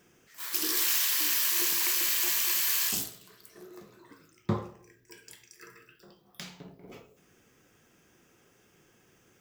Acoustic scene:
restroom